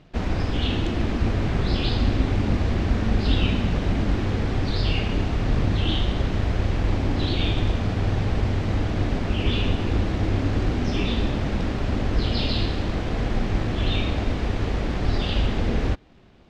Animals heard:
Red-eyed Vireo